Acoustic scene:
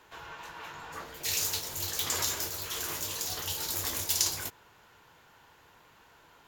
restroom